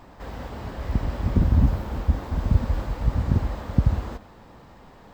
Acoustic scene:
residential area